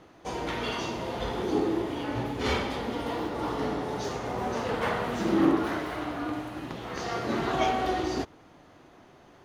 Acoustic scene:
restaurant